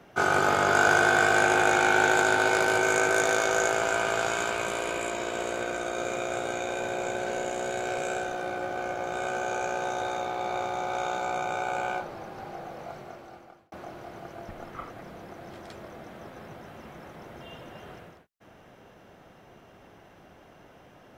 Auto Rickshaw - Pass By
Bajaj Auto Rickshaw, Recorded on Tascam DR-100mk2, recorded by FVC students as a part of NID Sound Design workshop.
Richshaw, Rick, Auto, Autorickshaw, Ric, Tuk, India